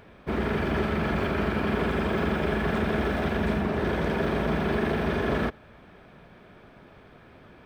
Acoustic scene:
street